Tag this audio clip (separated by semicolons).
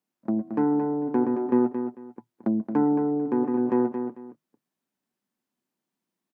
acid; apstract; funk; fusion; groovie; guitar; jazz; jazzy; licks; lines; pattern